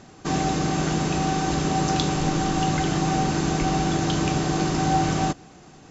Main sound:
pump